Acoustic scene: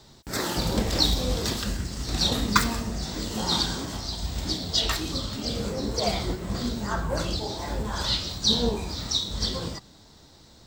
residential area